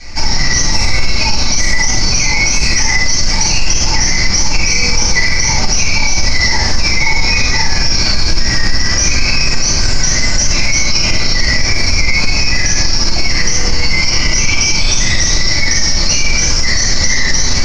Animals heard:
Black-tailed Trogon, Dusky-throated Antshrike, Gray-fronted Dove, Hauxwell's Thrush, Plumbeous Pigeon, unidentified bird